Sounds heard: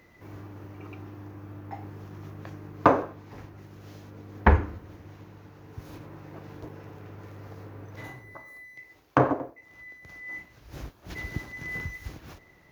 cutlery dishes, microwave, wardrobe drawer open close